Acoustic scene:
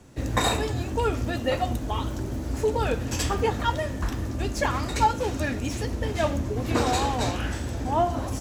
crowded indoor